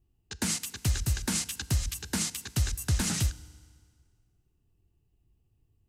Flu8 Breakbeat 140
140bpm big beat with a lot of high frequences
aggressive, beat, big, breakbeat, fast